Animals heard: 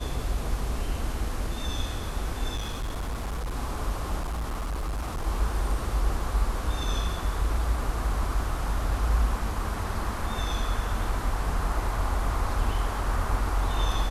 Blue Jay, Red-eyed Vireo